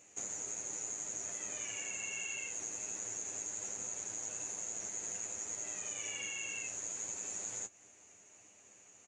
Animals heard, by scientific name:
Physalaemus albonotatus